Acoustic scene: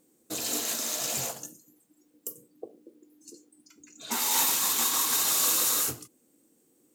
kitchen